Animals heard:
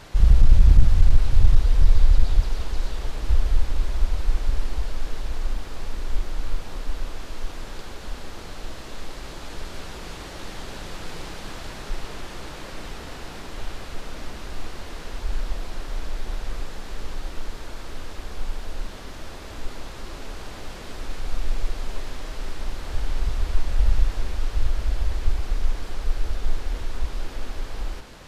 Ovenbird